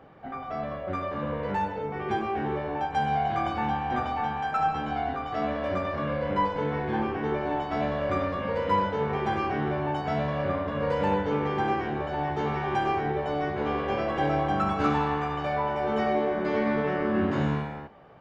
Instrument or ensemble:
solo piano